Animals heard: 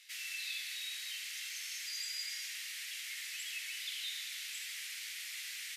Black-throated Green Warbler, Hermit Thrush, Swainson's Thrush